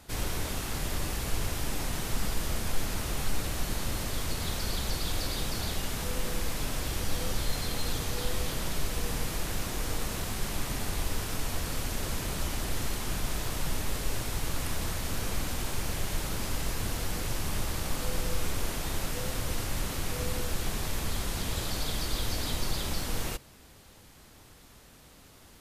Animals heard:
Black-throated Green Warbler, Mourning Dove, Ovenbird